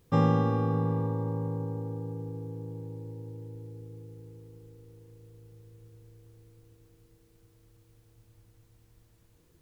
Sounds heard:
acoustic guitar, strum, guitar, plucked string instrument, musical instrument, music